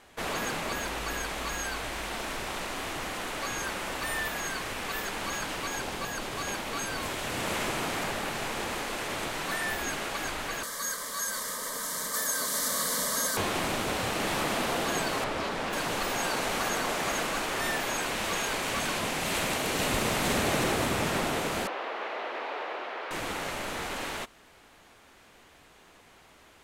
Ocean Waves Loop - Day
Recorded with Zoom H5 at night in Maine, USA. Same as my "Ocean Waves Loop - Night" sound but overdubbed squeaky toy sounds to imitate seagulls in the day.
ocean, field-recording, day, waves, sea, beach